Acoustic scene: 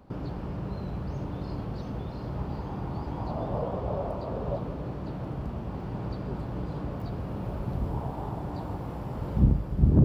park